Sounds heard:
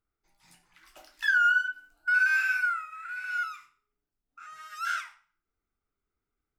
screech, crying and sobbing, human voice